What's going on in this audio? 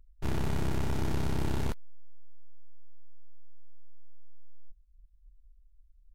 A retro fart that I made for a game that I'm making for the GBJam, Guac-a-mole.